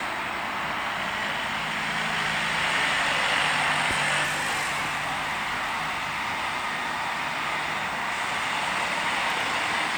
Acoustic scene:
street